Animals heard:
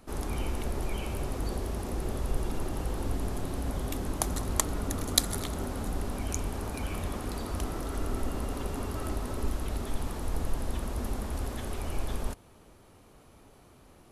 American Robin, Canada Goose, Common Grackle